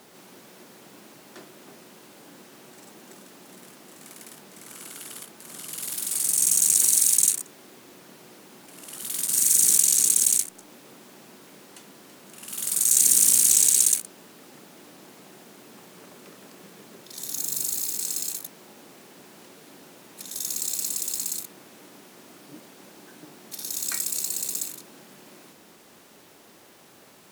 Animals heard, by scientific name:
Chorthippus eisentrauti